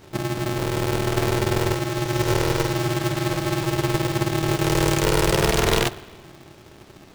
Harley Davidson XLCH 1974 3
Harley Davidson XLCH 1974, 1000 cc, during riding recorded with Røde NTG3 and Zoom H4n. Recording: August 2019, Belgium, Europe.
1974, XLCH, Motorcycle, Motorbike, Belgium, Harley-Davidson